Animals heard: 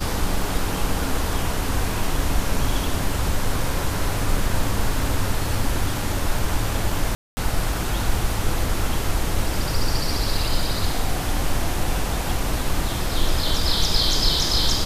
Ovenbird, Pine Warbler